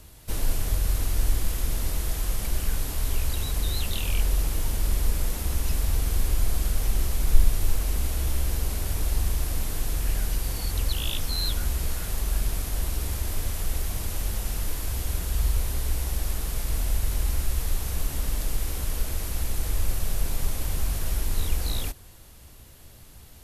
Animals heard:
Eurasian Skylark, House Finch